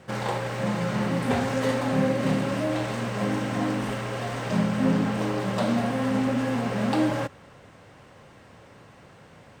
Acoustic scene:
cafe